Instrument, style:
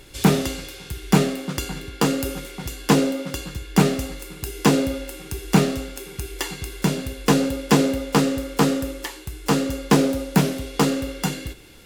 drum kit, rock